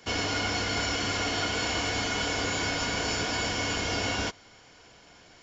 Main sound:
fan